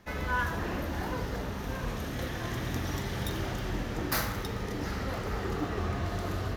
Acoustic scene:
residential area